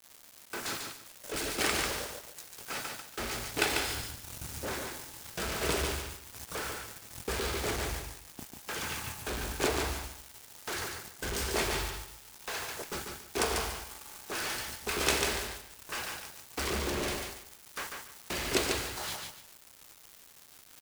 Zimmer Walker Frame on wooden floor
Needed a zimmer frame / walker sound for a radio play, so used a tripod!
Recorded with a Rode lapel mic.
First half has just the zimmer, 2nd half has slippered footsteps as well
foot, walk